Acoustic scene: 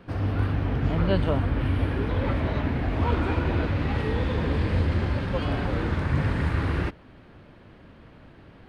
street